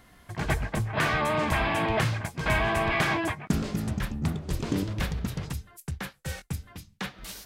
I am on the road and I just stole an MMs pack from the vending machine using a fake coin > Music
Little song loop made with Garage Band.
Use it everywhere, no credits or anything boring like that needed!
I would just love to know if you used it somewhere in the comments!